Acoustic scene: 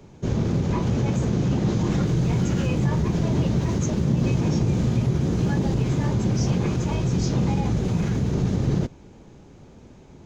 subway